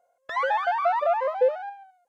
Life Lost Game Over
Electronic descending tones, could be used for a game over or lost a life for a game, or perhaps for a digital signal for another kind of event in a game?
bleep, die, electronic, game, life, lost, over